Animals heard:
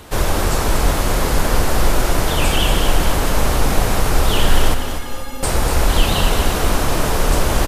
Red-eyed Vireo